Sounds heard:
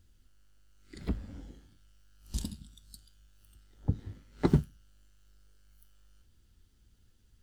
drawer open or close, domestic sounds and home sounds